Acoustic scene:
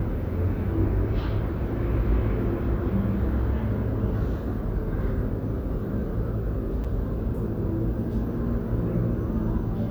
residential area